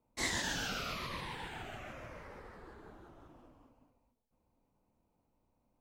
Engine stop 04
Stretch factors: 1,1
Time resolution (seconds): 0,05
electric-engine, house, diesel-engine, vacuum-cleaner, electronic, machine, technical-sound